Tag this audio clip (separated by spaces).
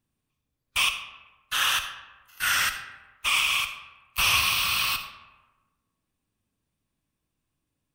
aero air burst spray spraycan